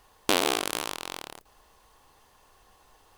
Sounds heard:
fart